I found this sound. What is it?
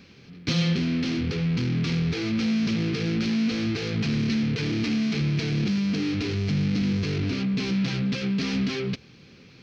Rock Beat
I was looking through some old files and found this song I made on garageband back in 2015 around the same time as my older popular songs on here.. :) I feel like this song is a good one for any intro to like a podcast, short film or whatever you want. Please if you use it in anything put the link to this download as well as "By Cody Cardinal" beside it.. also additionally you can send me a message so i can see it in use if you would like. :) Hope you enjoy it!
- Cody
Beat, Garageband, Intro, Music, Rock